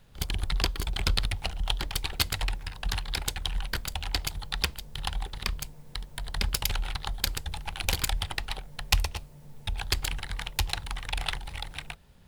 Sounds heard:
computer keyboard, typing, domestic sounds and home sounds